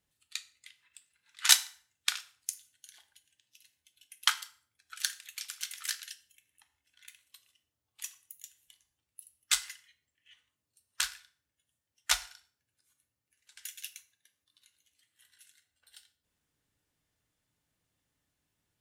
GUNMech M1 GARAND HANDLING MP
Field recording of an M1 Garand being handled, shaken, aimed, and bumped. This sound was recorded at On Target in Kalamazoo, MI.
rifle, handling, grand, firearm, magazine, ping, garand, rustle, caliber, shake, 30, gun, 30caliber, m1garand